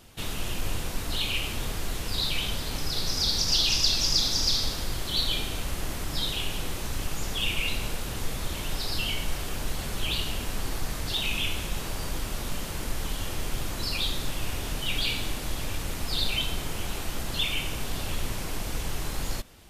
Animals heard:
Black-capped Chickadee, Ovenbird, Red-eyed Vireo